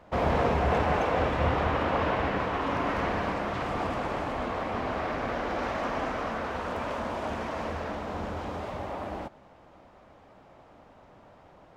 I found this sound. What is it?
Country Highway 001
This is a corner in a small country town with light traffic. Trucks and cars and pickups pass by.
Recorded with: Sound Devices 702T, Sanken CS-1e